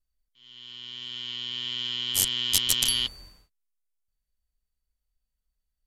Light-bulb overloading and filament burning through.
50Hz hum increasing in volume ending in the ping of a lightbulb burning through due to overload of voltage or old age.
bulb, burning, electricity, filament, hum, light, through